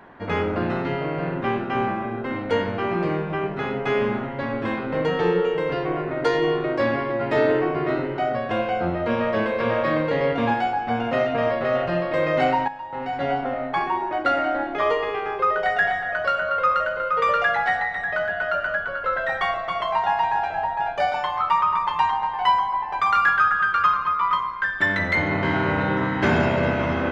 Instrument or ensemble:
solo piano